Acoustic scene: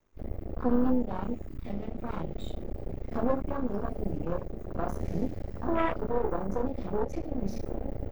bus